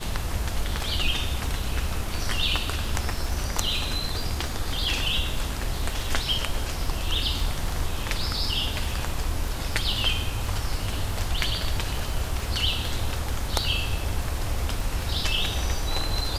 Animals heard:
Black-throated Green Warbler, Red-eyed Vireo